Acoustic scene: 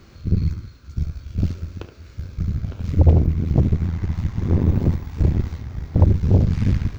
residential area